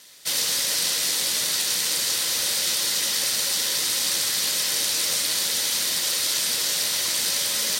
opened water faucet in a steel sink